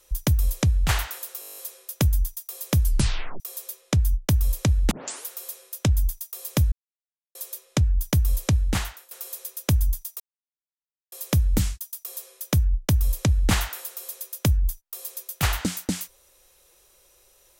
On Rd loop 9
A slow paced loops that can be used with hip-hip or dub step perhaps?
dub-step, hip-hop, On-Rd, On-road, slow, snare